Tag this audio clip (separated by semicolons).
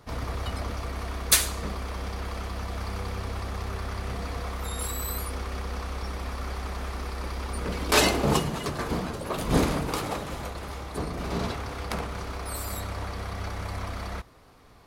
city; crash; drive; glass; truck; vehicle